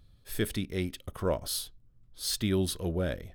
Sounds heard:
male speech and man speaking, speech, human voice